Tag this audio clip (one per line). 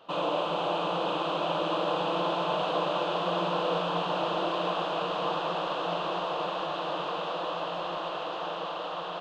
ambiance
ambiant
ambience
ambient
angel
angelic
demon
demons
devil
evil
god
heaven
hell
horror
lucifer
realm
satan
soundscape
spirit
spiritual